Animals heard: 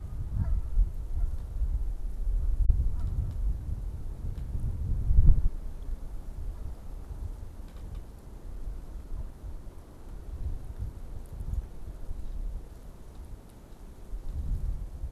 Canada Goose